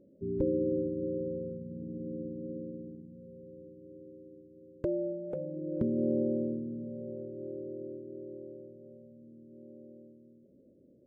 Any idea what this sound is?
Tones Retro Soothing Radiohead Bell
Soothing bells calming your mind. Kind of getting Radiohead Kid A vibes over here.
soothing, relaxation, analog, magic, asmr, vintage, retro, tone, relax, oldschool, bell